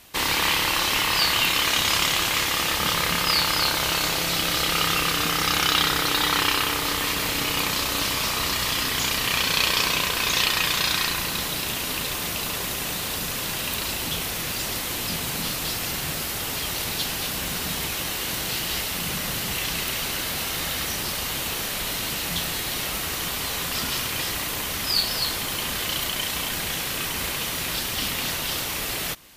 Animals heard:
Mocking Cliff-Chat